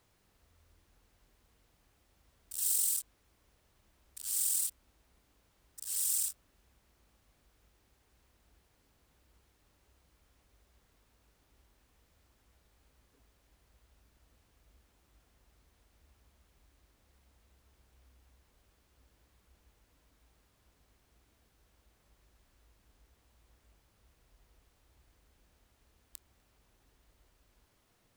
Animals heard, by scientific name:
Chorthippus dichrous